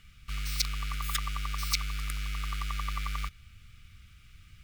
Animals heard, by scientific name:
Poecilimon elegans